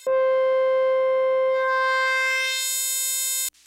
relatively un-modulated tone with small sweep at tail..